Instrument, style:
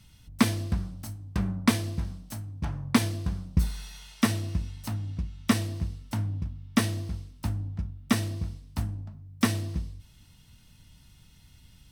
drum kit, rock